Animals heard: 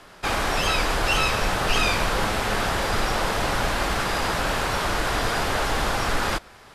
Brown Jay